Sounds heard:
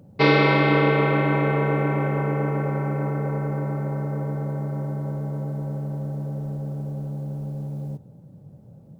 gong, percussion, musical instrument, music